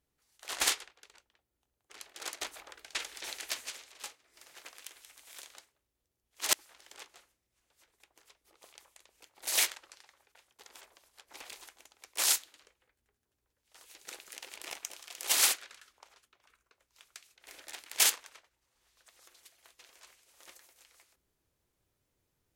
Assorted paper sounds.
crumple, news, paper, rip